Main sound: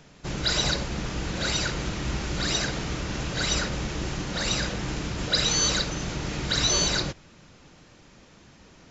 slide rail